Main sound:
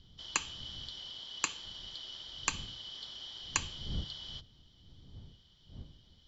valve